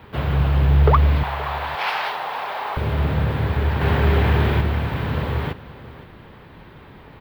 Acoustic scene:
residential area